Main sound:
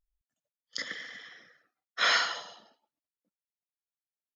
sigh